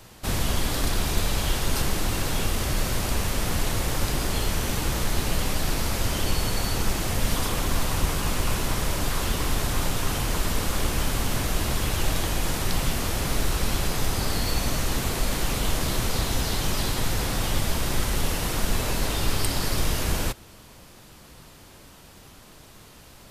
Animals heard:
Black-throated Blue Warbler, Black-throated Green Warbler, Eastern Wood pewee, Ovenbird, Red-eyed Vireo